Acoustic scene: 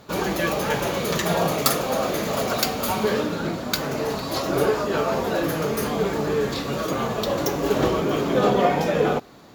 cafe